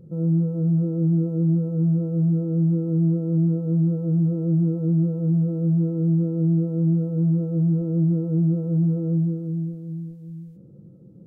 Noisy Mellowness - E3
This is a sample from my Q Rack hardware synth. It is part of the "Q multi 007: Noisy Mellowness" sample pack. The sound is on the key in the name of the file. The low-pass filter made the sound mellow and soft. The lower keys can be used as bass sound while the higher keys can be used as soft lead or pad. In the higher region the sound gets very soft and after normalization some noise came apparent. Instead of removing this using a noise reduction plugin, I decided to leave it like that.
bass, electronic, lead, mellow, multi-sample, soft, synth, waldorf